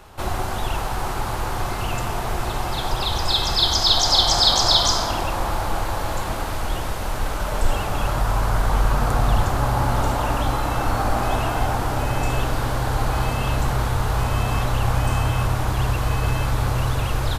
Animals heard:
Ovenbird, Red-breasted Nuthatch, Red-eyed Vireo